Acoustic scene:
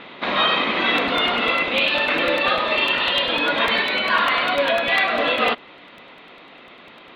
cafe